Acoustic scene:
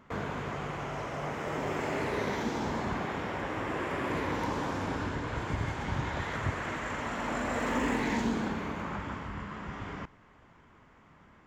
street